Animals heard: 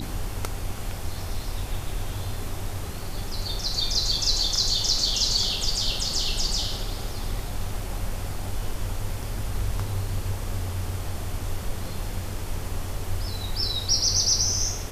Black-throated Blue Warbler, Chestnut-sided Warbler, Eastern Wood pewee, Hermit Thrush, Mourning Warbler, Ovenbird